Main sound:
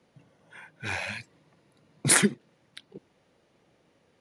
sneeze